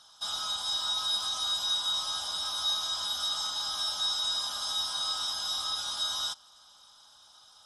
A high, intense ringing drone.